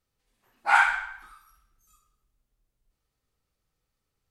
bark yelp dog small int
bark, dog, int, small, yelp